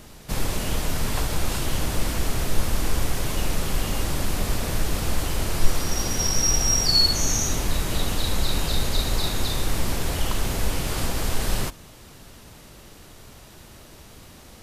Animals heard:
Black-throated Green Warbler, Ovenbird, Red-eyed Vireo